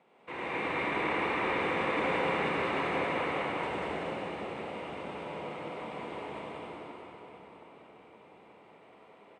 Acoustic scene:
subway